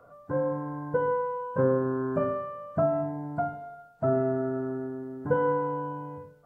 Sample song 6
A school project piano sample!
6, piano, sample, song